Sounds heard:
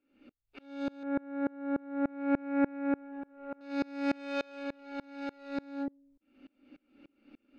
bowed string instrument, musical instrument, music